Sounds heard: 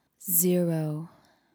female speech and woman speaking, speech, human voice